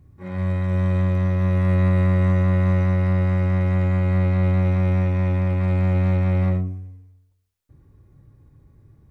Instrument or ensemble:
cello